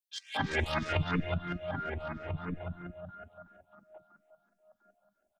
Cheesy morning news tune
A short, crappy jingle I composed for a short film